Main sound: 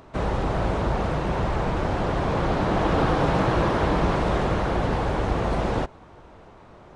wind